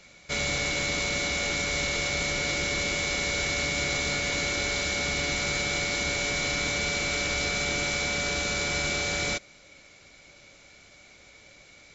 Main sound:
pump